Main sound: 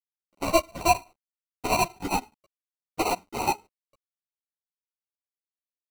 cough